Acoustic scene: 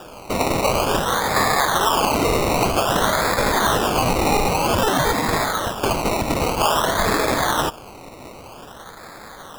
restaurant